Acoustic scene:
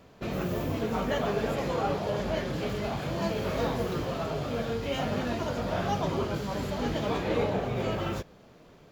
crowded indoor